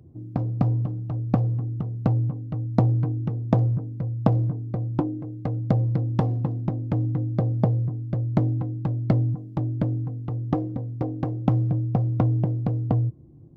Shaman Hand Frame Drumming 01
Shaman Hand Frame Drumming
Studio Recording
Rode NT1000
AKG C1000s
Clock Audio C 009E-RF Boundary Microphone
Reaper DAW
frame, bodhran, drums, percussion, percs, percussive